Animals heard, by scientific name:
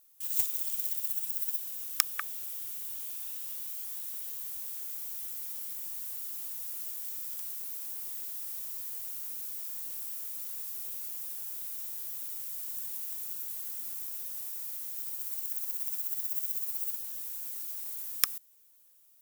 Omocestus bolivari